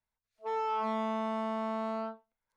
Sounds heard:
wind instrument and woodwind instrument, musical instrument, music